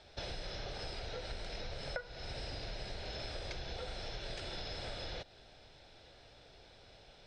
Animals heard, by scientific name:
Boana faber